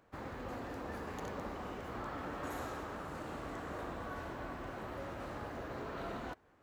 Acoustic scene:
crowded indoor